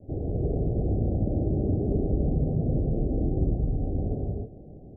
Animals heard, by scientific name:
Neotibicen lyricen